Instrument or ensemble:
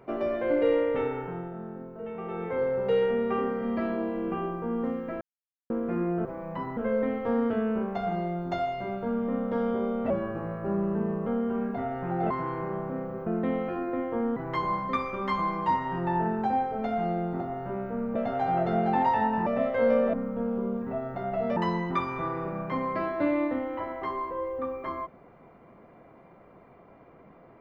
solo piano